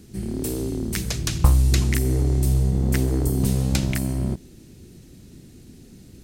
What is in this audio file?
Beatloop 3 -120 BPM
an ominous dark piece